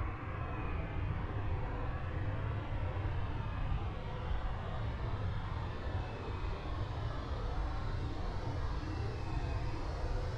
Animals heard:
American Goldfinch, Blue Jay